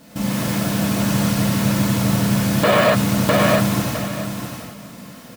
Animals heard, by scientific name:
Poecilimon superbus